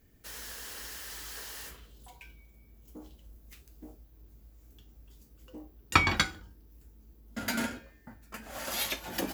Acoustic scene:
kitchen